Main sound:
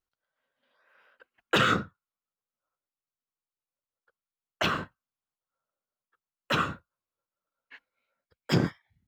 cough